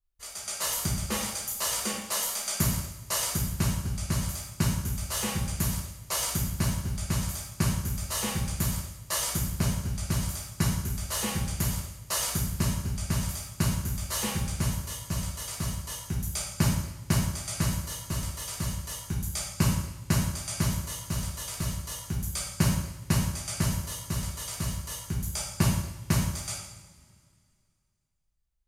Drums track of Otwo instrumental